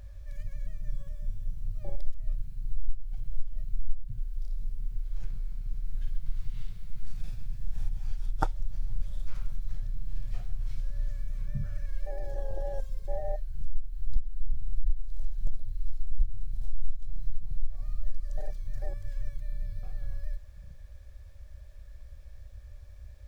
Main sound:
mosquito